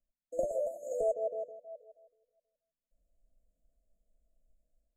explosion beep kick game gamesound click levelUp adventure bleep sfx application startup clicks event